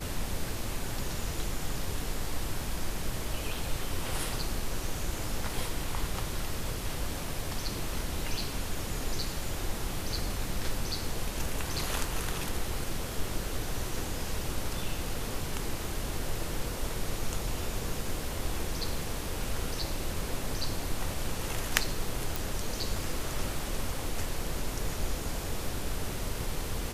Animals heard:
Least Flycatcher